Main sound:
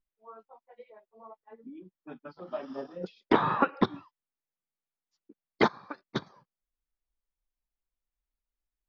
cough